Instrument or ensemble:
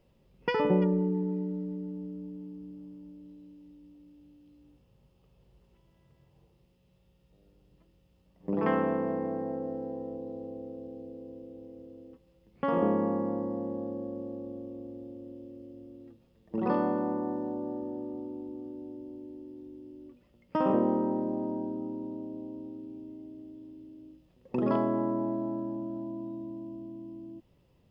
electric guitar